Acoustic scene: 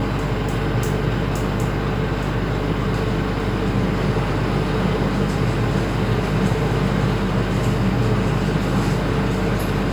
elevator